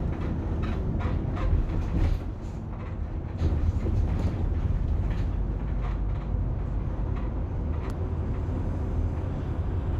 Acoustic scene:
bus